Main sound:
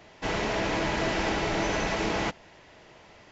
fan